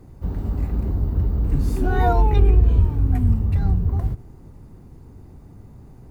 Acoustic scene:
car